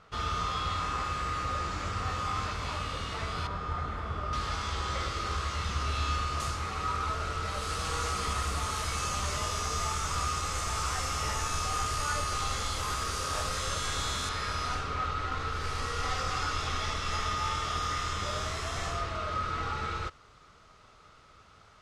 A home construction site in Bangkok, Thailand. An FM radio is also playing some advertisement.Recorded with Rode NT-1000 microphone with Audio Kontrol 1 audio interface.